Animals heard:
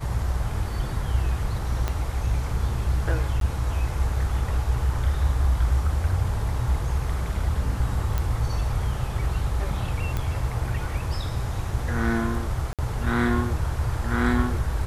Gray Catbird